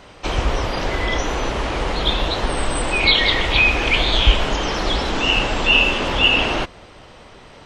Forest Wind
I just went outside with a microphone and recorded the "Swedish Spring"
Nature, Birds, Trees, Forest